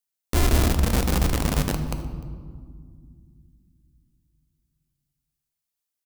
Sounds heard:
explosion